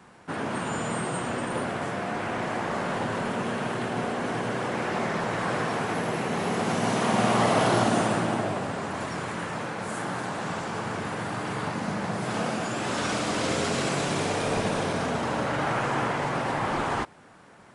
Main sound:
truck